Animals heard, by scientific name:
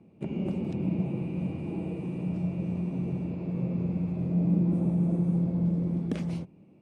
Psaltoda moerens